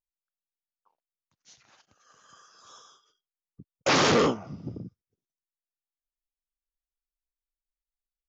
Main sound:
cough